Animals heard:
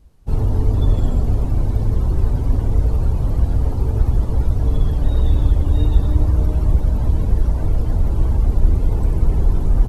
Blue Jay